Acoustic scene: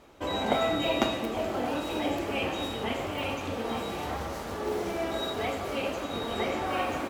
subway station